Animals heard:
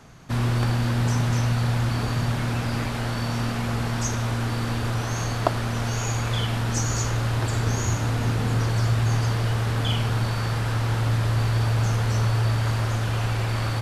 Boat-billed Flycatcher, Buff-throated Saltator, Rufous-capped Warbler